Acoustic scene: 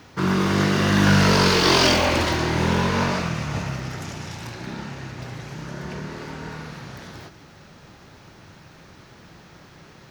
residential area